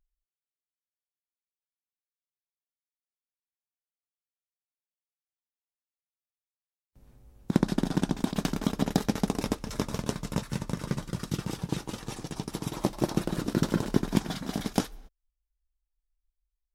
Claws clattering on floor
Sound of claws clattering on a wooden floor